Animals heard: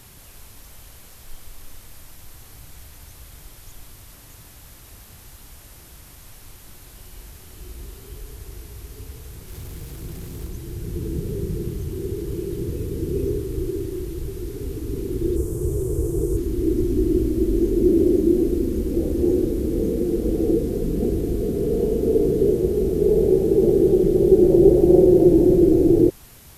Rock Wren, White-crowned Sparrow, unidentified bird